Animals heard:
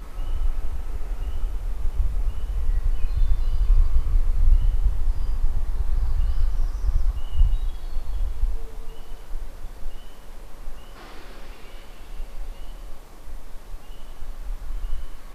Hermit Thrush, Northern Parula, Red-winged Blackbird